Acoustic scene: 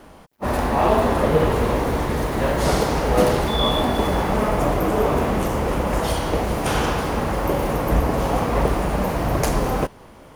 subway station